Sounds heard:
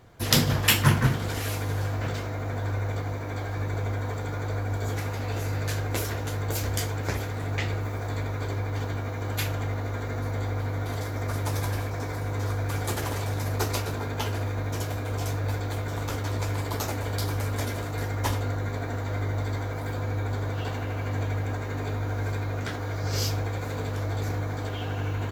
footsteps, keyboard typing, microwave, window open close